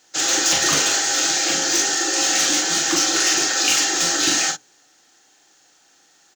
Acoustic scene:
restroom